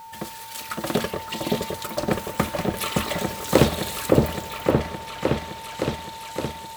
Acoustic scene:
kitchen